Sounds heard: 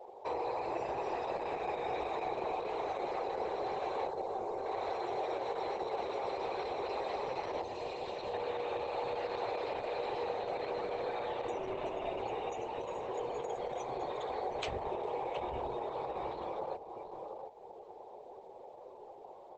door open close, keychain, vacuum cleaner